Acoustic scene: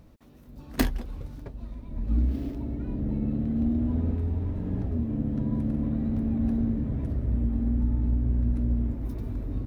car